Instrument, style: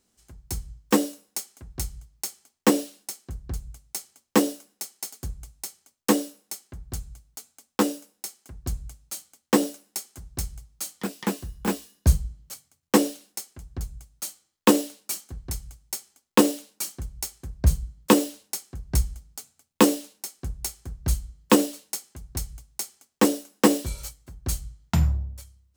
drum kit, rock